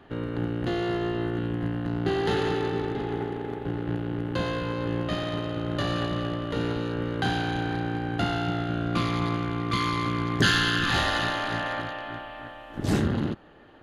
Wersi PianoStar 2000 - ca. 1970 Analogue E-Piano / Organ
some hitting of the keys
Analouge, Keys